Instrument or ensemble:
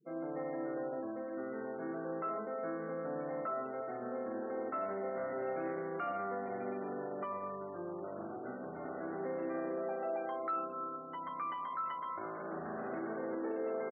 solo piano